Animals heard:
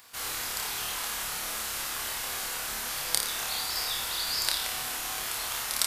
Common Yellowthroat